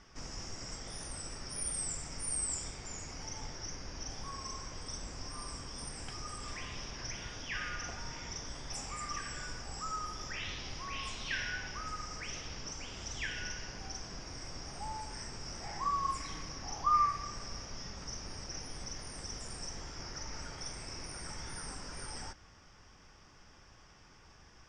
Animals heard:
Gray Antbird, Screaming Piha, Thrush-like Wren